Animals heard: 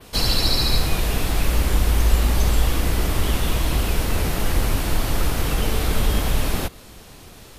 Blackburnian Warbler, Pine Warbler, Red-eyed Vireo